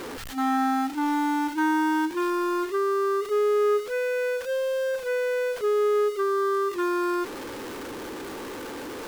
Clarinet - C natural minor
Part of the Good-sounds dataset of monophonic instrumental sounds.
instrument::clarinet
note::C
good-sounds-id::7619
mode::natural minor
clarinet, good-sounds, minor